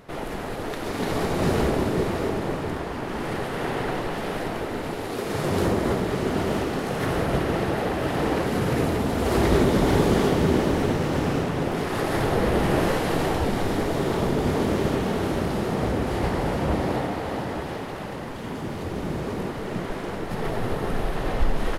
Sound of waves on the rocky seashore, recorded on the island Vis, Croatia.